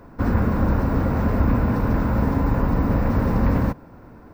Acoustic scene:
bus